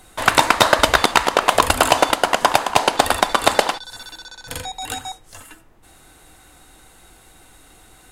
SoundScape GPSUK taja,matthew,martin 5W
cityrings, galliard, soundscape